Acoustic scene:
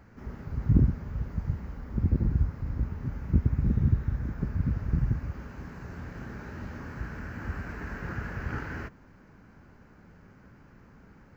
street